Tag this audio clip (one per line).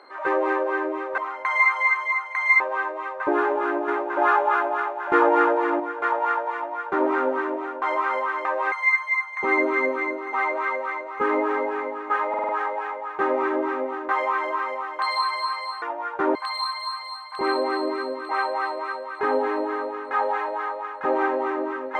websynths
synth
synthesizer
echo